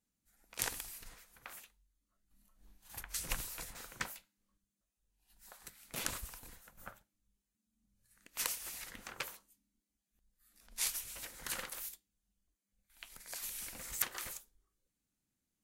Softer pages turning over.